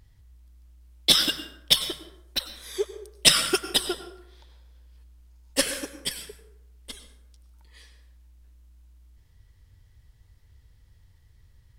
Recorded myself coughing while sick.